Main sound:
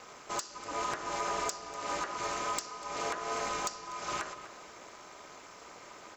valve